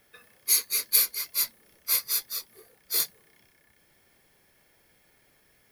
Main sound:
sniff